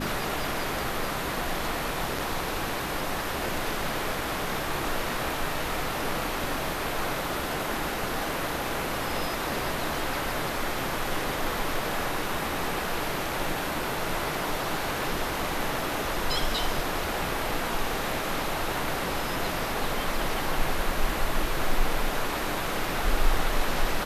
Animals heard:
American Pipit, White-crowned Sparrow